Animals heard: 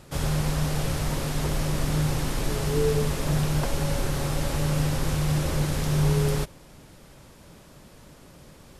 White-tipped Dove